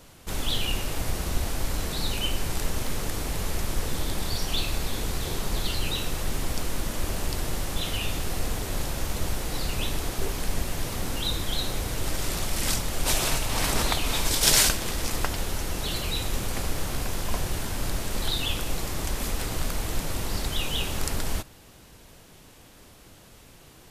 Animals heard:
Ovenbird, Red-eyed Vireo